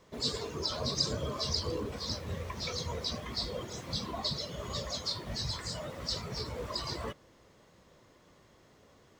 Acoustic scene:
park